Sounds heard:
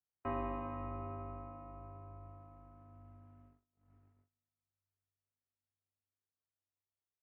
acoustic guitar, strum, guitar, plucked string instrument, musical instrument, music